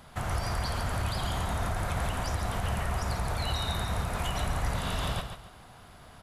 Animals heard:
Gray Catbird, Red-winged Blackbird